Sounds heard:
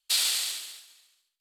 hiss